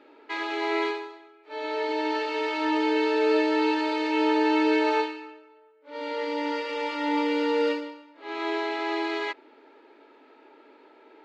Spooky strings
A bit of a spooky figure I made on violins in GarageBand to something called Victors Crypt. I believe it can be used to something dark and scary. Hope you like it and
Ambiance, Ambience, Ambient, Atmosphere, Cinematic, Dark, Desert, Drone, Eerie, Film, Free, Horrific, Horror, Movie, Mysterious, Mystic, Scary, scifi, Space, Spooky, Wicked